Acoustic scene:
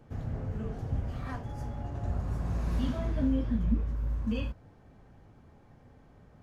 bus